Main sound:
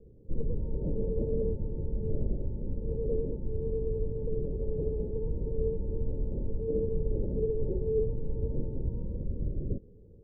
mosquito